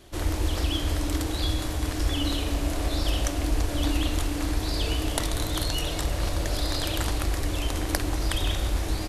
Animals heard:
Eastern Wood-Pewee, Red-eyed Vireo